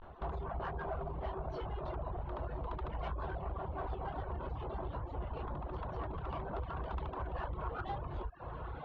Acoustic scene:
bus